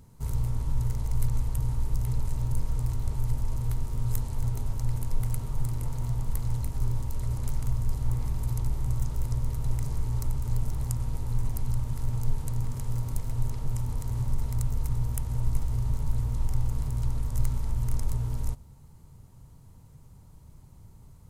tadpoles rawnoisy
Raw recording of sounds of tadpoles making bubbles recorded with Olympus DS-40 with Sony ECMDS70P.